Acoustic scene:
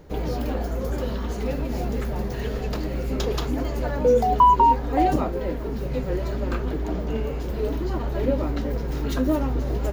crowded indoor